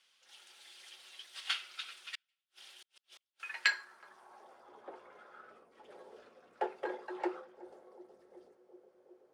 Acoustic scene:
kitchen